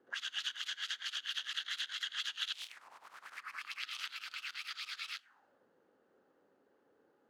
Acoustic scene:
restroom